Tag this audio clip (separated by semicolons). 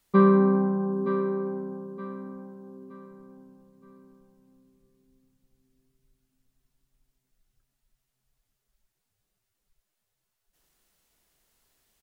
acoustic; clean; guitar; nylon-guitar; open-chords